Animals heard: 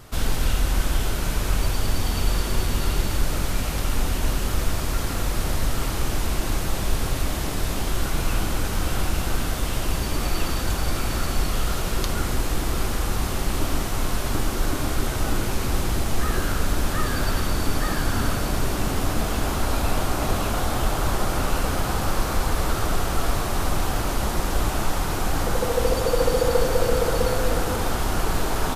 American Crow, Dark-eyed Junco, Pileated Woodpecker